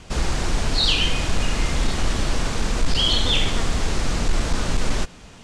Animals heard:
Blue-headed Vireo, Swainson's Thrush